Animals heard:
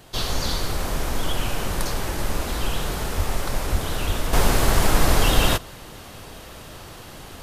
Ovenbird, Red-eyed Vireo